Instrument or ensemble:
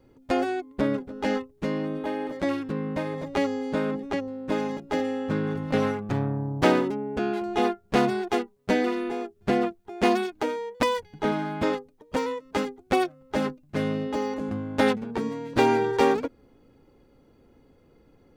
acoustic guitar